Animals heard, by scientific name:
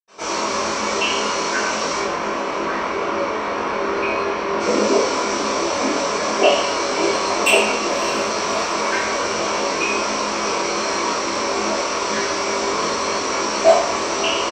Sphaenorhynchus surdus